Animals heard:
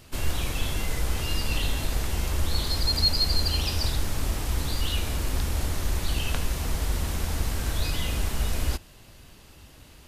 Hermit Thrush, Red-breasted Nuthatch, Red-eyed Vireo, Yellow-rumped Warbler